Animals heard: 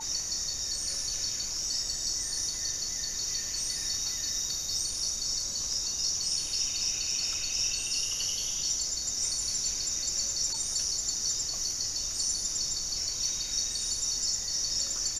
Black-faced Antthrush, Buff-breasted Wren, Goeldi's Antbird, Gray-fronted Dove, Paradise Tanager, Striped Woodcreeper